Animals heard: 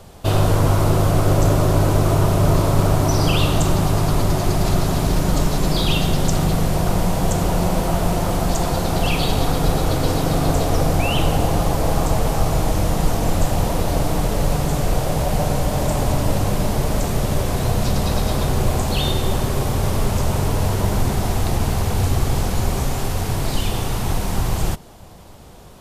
Blackburnian Warbler, Great Crested Flycatcher, Red-eyed Vireo, Unknown Mammal